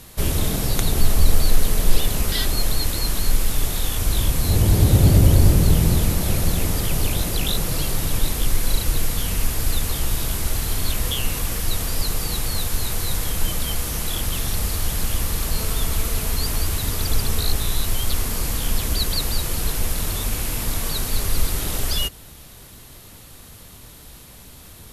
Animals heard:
Eurasian Skylark, Hawaii Amakihi